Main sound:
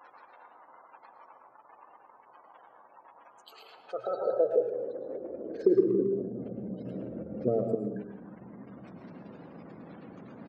laughter